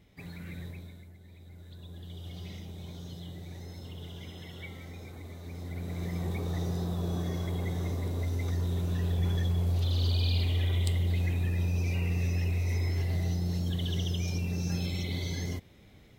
20070722.pinar 1015am
part of the '20070722.pine-woodland' pack that shows the changing nature of sound during a not-so-hot summer morning in Aznalcazar Nature Reserve, S Spain, with trailing numbers in the filename indicating the hour of recording. Many close bird calls (warblers, jays, bee-eaters, Black Kite), a passing airplane, flies and wasps. By 5:11 cicadas begin to warm up... Most bird screeching comes from Blue Jay youngsters, they are noisy indeed
ambiance, birds, donana, environmental-sounds-research, field-recording, forest, insects, nature, south-spain, summer, time-of-day